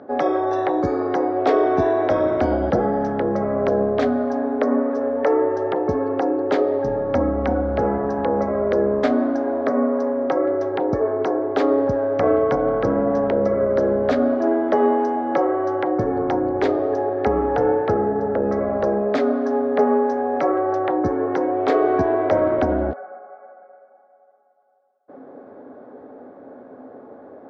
The Lair
adventure, dark, lair